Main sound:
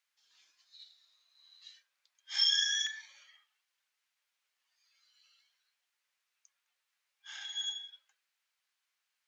sigh